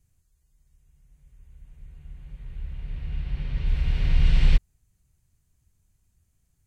Fade In Sound Effect(5)
Here is a very different fade in effect that I created using "jobro's" sound effect. It is one of my first fade in effects that sounds this way(I can't really describe it).
Edit, Film